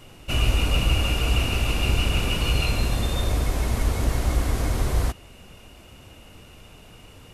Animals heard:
Black-capped Chickadee